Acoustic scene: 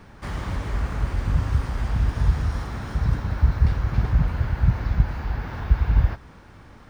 street